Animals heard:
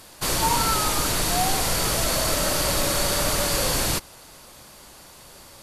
Common Potoo